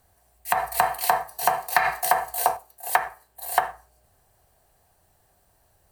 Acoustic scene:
kitchen